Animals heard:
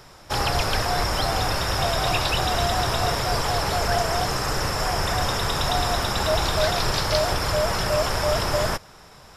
African Bare-eyed Thrush, Emerald-spotted Wood-Dove